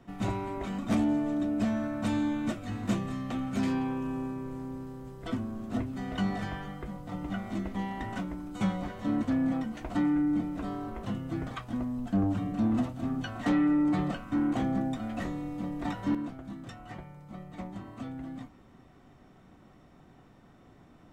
IN thru the window
reversed, Electric, acoustic, rock, splat, guitar